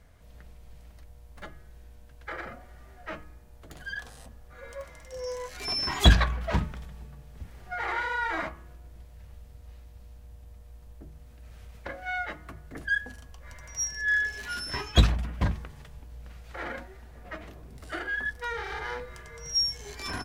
swinging door in tight space +light electric hum
hinge, swinging